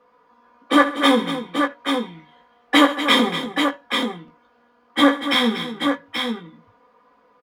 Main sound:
throat clearing